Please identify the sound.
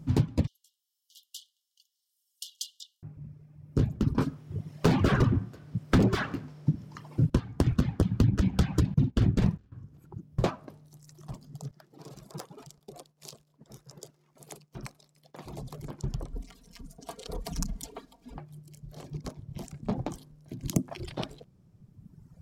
bomp baloon
An inflated balloon toy attached to a rubber band that is bumped around. I tie it off at the beginning, and untie it at the end, letting the air escape so it flies across the room.
Recorded with a Canon GL-2 internal microphone.
unprocessed, repetitions, request, toy, balloon, bounce, ball, toys, thump, bump